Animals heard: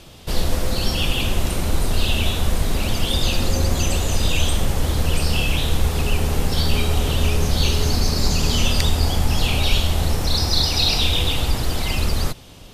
American Robin, Black-and-white Warbler, Blackburnian Warbler, Common Yellowthroat, Mourning Warbler, Red-eyed Vireo